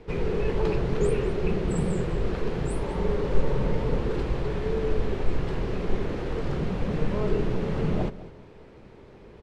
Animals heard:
Chestnut-capped Brushfinch